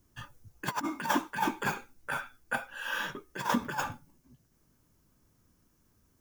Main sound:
cough